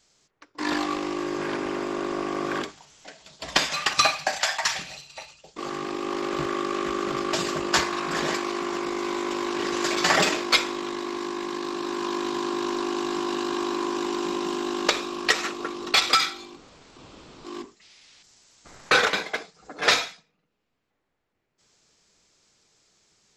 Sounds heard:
coffee machine, cutlery dishes, running water